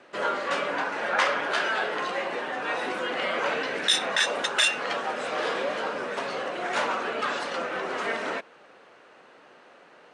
Cafe crowd
This is a field recording inside a buffet style eatery.
4/2017 San Francisco Ca. USA
cafe, field-recording, crowd, plates, voices, restaurant, people, lunch, dining, talking, cafeteria, chatter, ambience